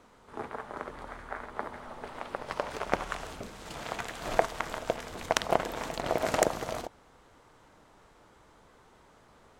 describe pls
BC car on gravel
Car pulling up on gravel, extremely close perspective